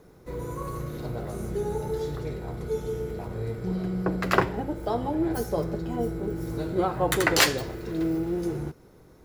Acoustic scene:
crowded indoor